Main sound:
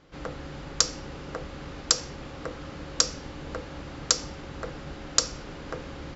valve